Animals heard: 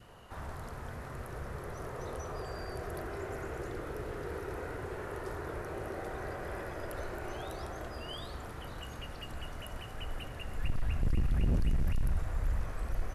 Northern Cardinal, Song Sparrow